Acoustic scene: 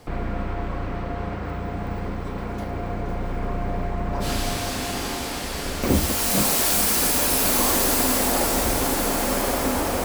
subway